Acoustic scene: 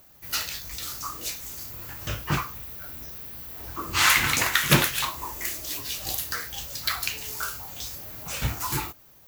restroom